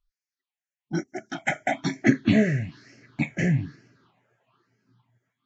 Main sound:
throat clearing